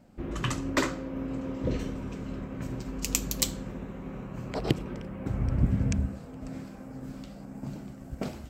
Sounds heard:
footsteps, keyboard typing